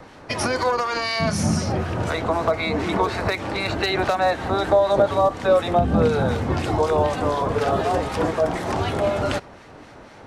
Drums coming
A recording made during the Tennjin festival in Osaka Japan. The sound of distant pounding drums heard over announcements made by police on a loudspeaker.
field, recording